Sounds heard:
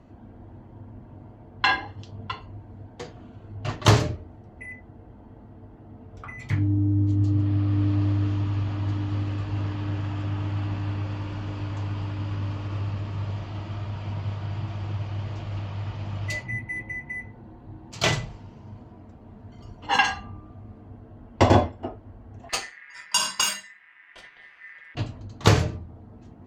cutlery dishes, microwave